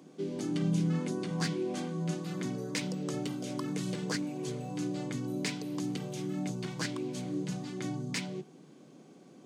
Loop DreamWorld TheCircus 03
A music loop to be used in storydriven and reflective games with puzzle and philosophical elements.
Philosophical, game, videogame, music-loop, Puzzle, indiedev, gamedev, video-game, gamedeveloping, games, Thoughtful, videogames, indiegamedev, gaming, sfx, music, loop